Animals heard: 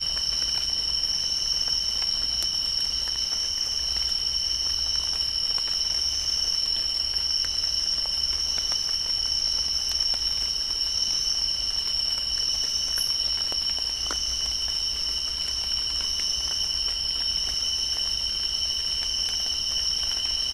White-eared Ground-Sparrow